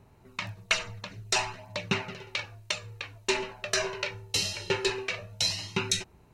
So, this file, the two to follow, are just me beating on a snare drum
and some other percussion stuff. The beats are stupid, but they're
really just meant to be sample sources.
diy, drum, homemade, sounds